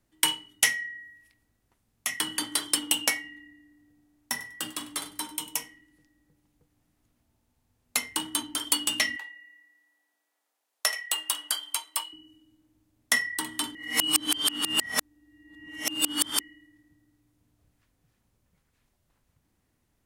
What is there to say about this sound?
Brass Headboard
Striking a long plastic shoehorn along an old headboard made of wide brass pipes. Produces an ascending and descending sequence of notes.
brass-pipe, musical, pipes, strike, tones